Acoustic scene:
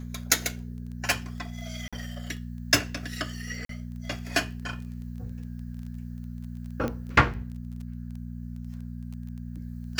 kitchen